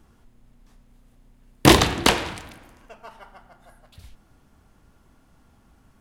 Weak table crash, break
Decided to smash some older, almost broken already furniture we had lying around our shop for a production that we were doing. The table was weak, didn't give much in the way of sound, but here it is.